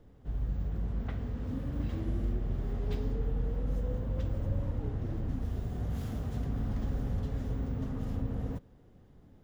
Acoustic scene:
bus